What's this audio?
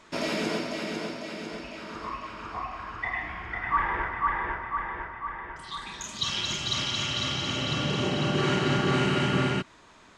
lost jungle
dark texture pad sounds of the jungle with a dark feel
ambient, dark, forest, jungle, pad, textures